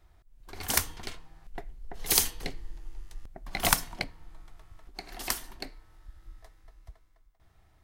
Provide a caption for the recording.
Toaster Start, A
Raw audio of starting a toaster recorded from four different perspectives.
An example of how you might credit is by putting this in the description/credits:
The sound was recorded using a "H1 Zoom V2 recorder" on 17th April 2016.
start, toast, toaster, up